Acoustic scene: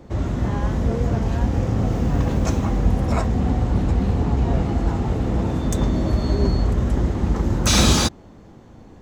subway